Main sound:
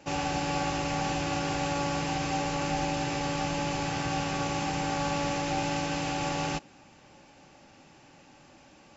fan